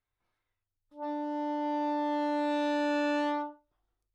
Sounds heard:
wind instrument and woodwind instrument, musical instrument, music